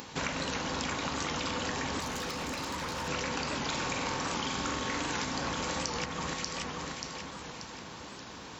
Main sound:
pump